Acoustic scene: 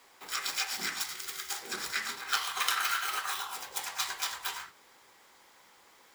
restroom